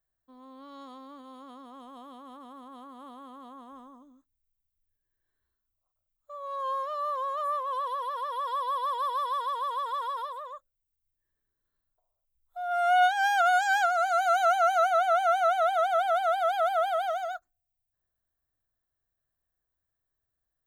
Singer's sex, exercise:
female, long tones